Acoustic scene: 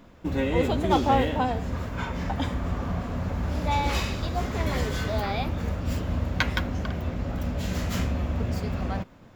restaurant